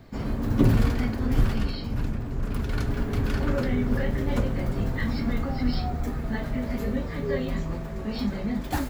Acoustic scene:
bus